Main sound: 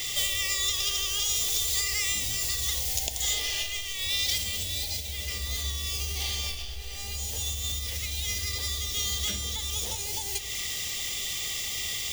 mosquito